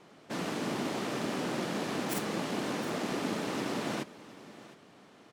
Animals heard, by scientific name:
Pseudosubria bispinosa